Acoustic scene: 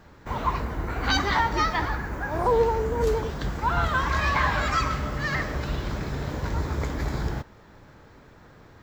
park